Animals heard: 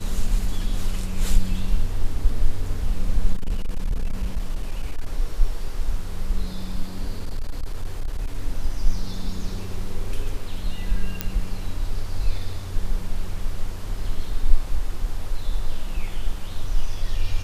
Black-throated Green Warbler, Blue-headed Vireo, Chestnut-sided Warbler, Pine Warbler, Red-eyed Vireo, Veery, Wood Thrush